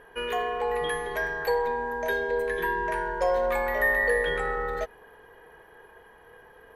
Symphonion Wiener Blut
About 100 year old music-box Symphonion playing the tune "Wiener But". Recording devices: Edirol R-09, OKM II stereo microphones.